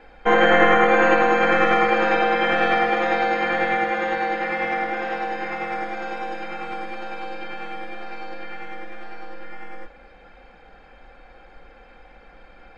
A somewhat cold and quiet series of notes from Reaktor.
ambient, cold, cue, digital, eerie, spooky, synth